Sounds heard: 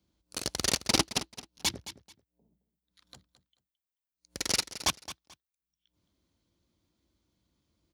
packing tape and duct tape, domestic sounds and home sounds